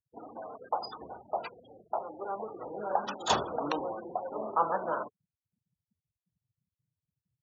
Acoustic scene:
crowded indoor